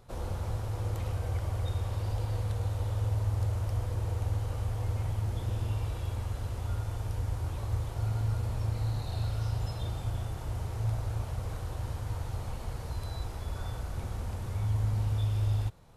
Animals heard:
Black-capped Chickadee, Red-winged Blackbird, Song Sparrow